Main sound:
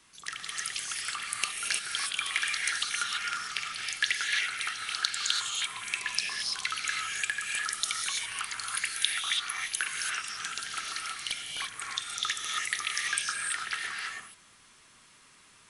drip